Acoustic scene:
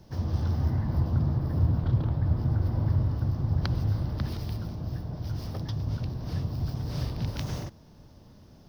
car